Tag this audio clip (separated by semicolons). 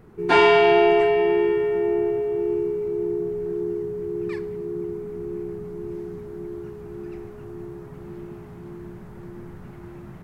bell; birds; church; field-recording; Sint-Kruis-Winkel; Gent; graveyard; ambiance